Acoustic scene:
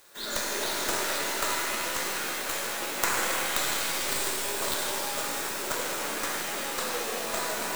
park